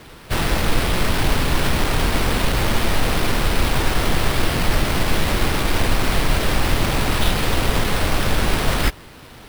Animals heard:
Blue-headed Vireo, Canada Warbler